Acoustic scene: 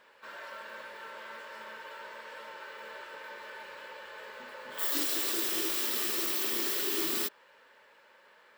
restroom